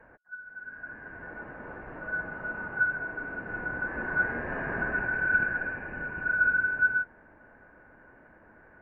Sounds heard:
engine, car, motor vehicle (road), vehicle